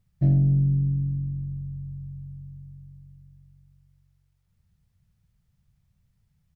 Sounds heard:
bowed string instrument, musical instrument, music